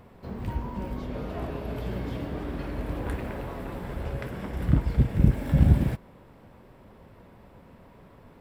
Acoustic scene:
street